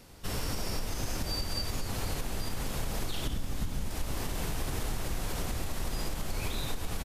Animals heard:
Black-throated Green Warbler, Blue-headed Vireo